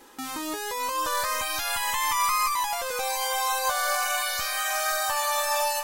some kinda intro or fill for a fast pace track. i don't know what you'll do with it.
harmony, synth